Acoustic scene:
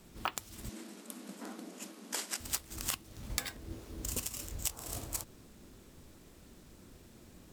kitchen